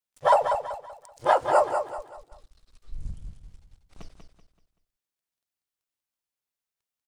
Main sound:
dog bark